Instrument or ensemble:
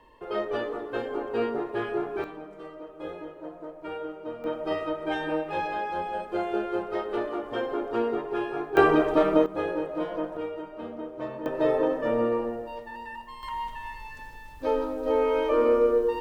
wind octet